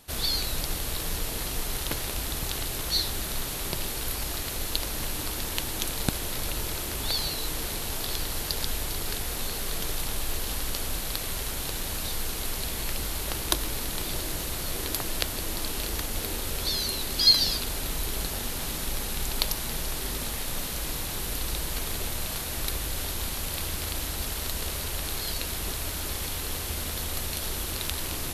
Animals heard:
Hawaii Amakihi, Hawaiian Hawk